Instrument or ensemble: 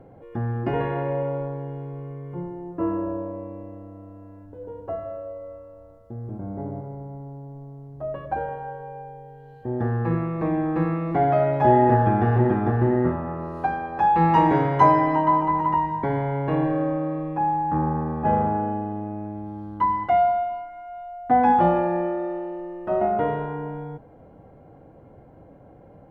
solo piano